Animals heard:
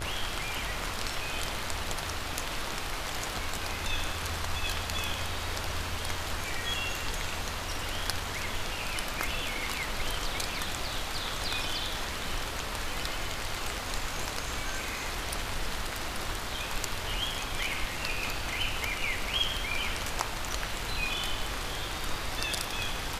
Black-and-white Warbler, Blue Jay, Ovenbird, Rose-breasted Grosbeak, Wood Thrush